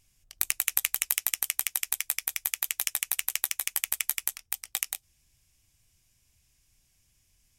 Brinquedo Matraca
ado, barulhento, brinquedo, child, children, engra, fun, funny, kid, noisy, toy